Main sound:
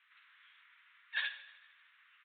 throat clearing